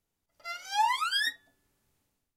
Violin, Glissando, Ascending, A (H4n)
Raw audio of a quick violin string glissando ascending. Recorded simultaneously with the Zoom H1, Zoom H4n Pro and Zoom H6 (XY Capsule) to compare the quality.
An example of how you might credit is by putting this in the description/credits:
The sound was recorded using a "H4n Pro Zoom recorder" on 11th November 2017.
glissandi, violin, ascending, string, H4, rising, glissando